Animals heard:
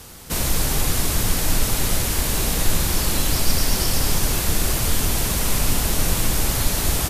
Black-throated Blue Warbler